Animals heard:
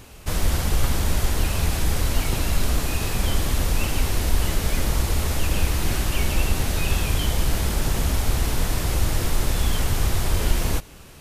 American Robin, Blue Jay